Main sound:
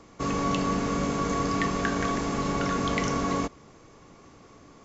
pump